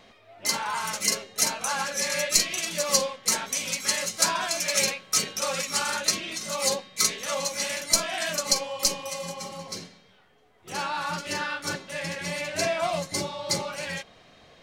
En las tradiciones de pueblos de Castilla y en otros lugares las cualidades sonoras de los instrumentos de cocina eran utilizados musicalmente, en este audio, de los Pastores de Casavieja, podemos escuchar varios de ellos.
Durante la grabación el micrófono se acercó sucesivamente a cada instrumento para resaltarlo en un primer plano sonoro y poder distinguir separadamente su particular sonido, por eso hay cambios de volumen.
Instrumentos: calderillo, zambomba, almirez, bandeja, botella de anís, percutidos o frotados con cucharas, llaves, tenedores; acompañados de voz como era su normal uso.
El sonido fue captado en la calle durante las fiestas navideñas 2014.
In the traditions of towns of Castile and elsewhere the sonic qualities of cooking instruments were used musically, in this audio, of Shepherds of Casavieja, we can hear several of them.